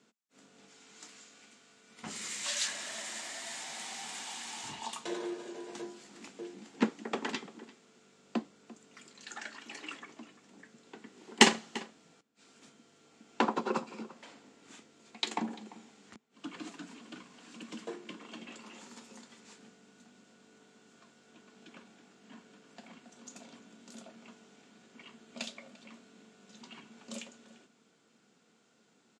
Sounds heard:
coffee machine, running water